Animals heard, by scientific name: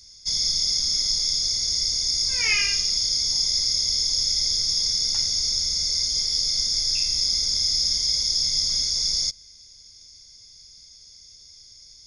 Physalaemus marmoratus, Pithecopus azureus